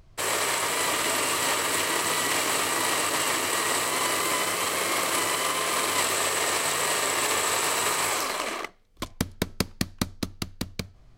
STE-009 coffee mill
electric coffee mill for making espresso. recording with zoom h2. no postproduction.
espresso, hands, mill, coffee, poking, motor